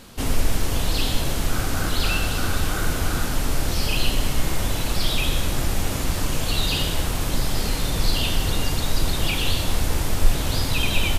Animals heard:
American Crow, Eastern Wood pewee, Hermit Thrush, Ovenbird, Red-eyed Vireo